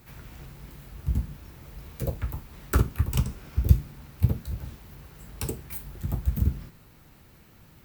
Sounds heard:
keyboard typing